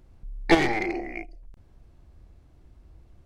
A sound I made a couple of years with my voice and filters in Audacity. It came out surprisingly well, so I thought I'd share it. :D